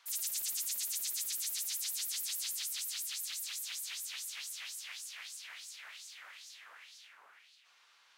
enigmatic noise sweep 2b
I was trying to make some fx you can hear in Enigma’s tracks (for example ‘The Eyes Of Truth’).
Made with Audition.
P. S. Maybe it’d be a better sound if you listen to a downloaded file.
sweep, noise, pitch-bending, filtered, Enigma, slowing